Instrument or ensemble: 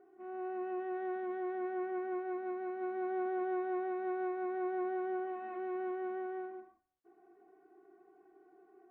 viola